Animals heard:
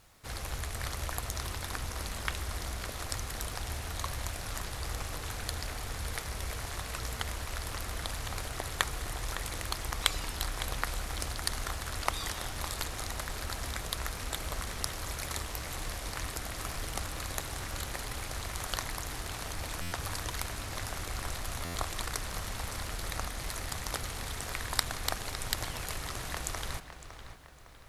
Yellow-bellied Sapsucker